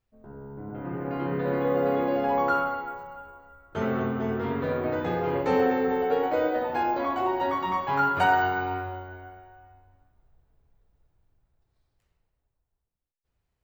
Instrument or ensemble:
solo piano